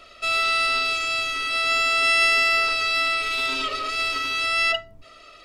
overall quality of single note - violin - E5
Part of the Good-sounds dataset of monophonic instrumental sounds.
instrument::violin
note::E
octave::5
midi note::64
good-sounds-id::2457
Intentionally played as an example of bad-timbre-errors
neumann-U87, good-sounds, multisample, violin, single-note, E5